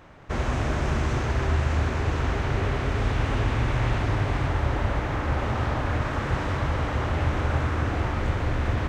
Heavy Traffic From 7th floor 7PM
Ambiance, CITY, OPEN, Paris, TRAFFIC, WINDOW